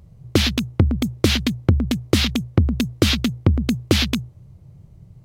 TR-606 (Modified) - Series 2 - Beat 08
Beats recorded from my modified Roland TR-606 analog drummachine